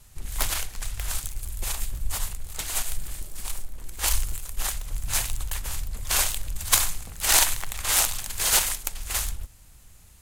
FX Footsteps Leaves 01
walk, footstep, foot, footsteps, step, feet, foley, shoe, walking, steps